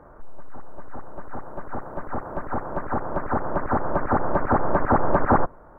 An effect heard in Mosquitmosphere 03... All sounds were synthesized from scratch.
atmosphere, dry, fx, hollow, insects, minimal, minimalistic, noise, raw, sfx, silence